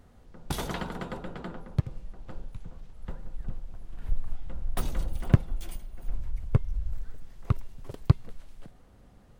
basket ball on the tartan and the sound board, open space